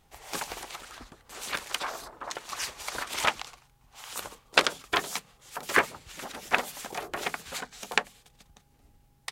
flipping through pages 1
a recording of flipping through pages of a book and a leaflet.
book, library, pages